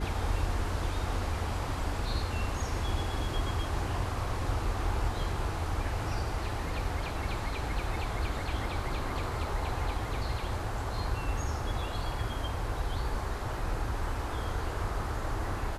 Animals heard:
Gray Catbird, Northern Cardinal, Song Sparrow